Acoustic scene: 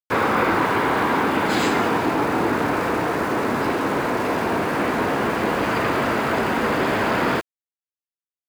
street